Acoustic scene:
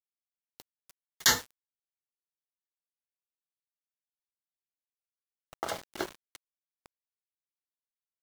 kitchen